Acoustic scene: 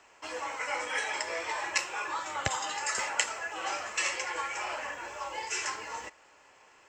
restaurant